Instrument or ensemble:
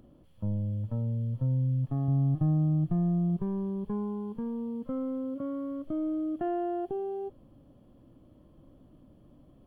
electric guitar